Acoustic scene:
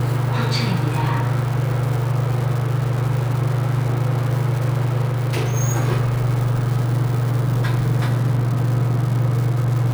elevator